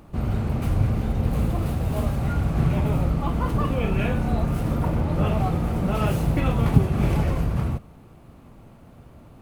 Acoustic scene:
bus